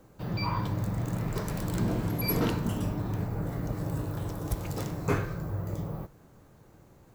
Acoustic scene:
elevator